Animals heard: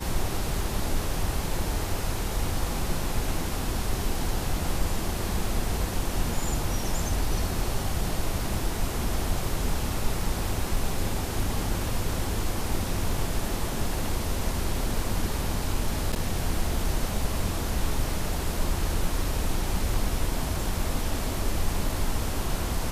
Black-throated Green Warbler, Brown Creeper